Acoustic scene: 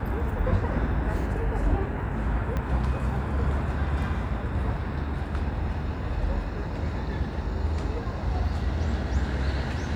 residential area